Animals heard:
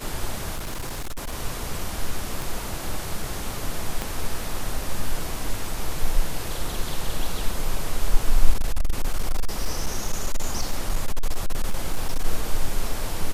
Northern Parula, Northern Waterthrush